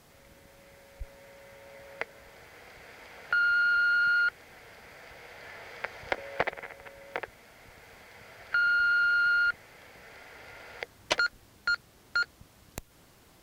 answering machine beeps clicks phone line hum april 95
Telephone static, clicks, beeps from answering machine. April 1995.
answering, beeps, machine, phone, telephone